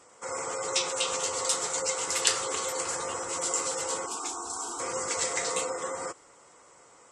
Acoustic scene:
restroom